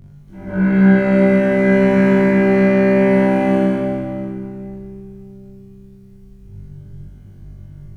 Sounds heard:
bowed string instrument, musical instrument, music